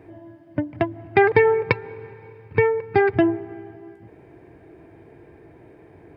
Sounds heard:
electric guitar, guitar, plucked string instrument, musical instrument, music